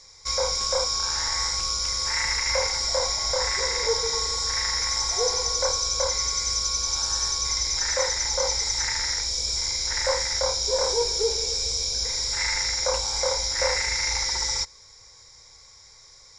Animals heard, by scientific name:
Boana albopunctata, Boana lundii